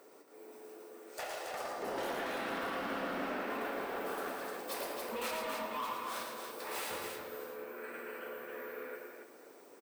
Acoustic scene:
elevator